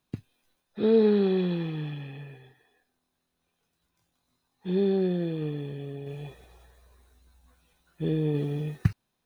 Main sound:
sigh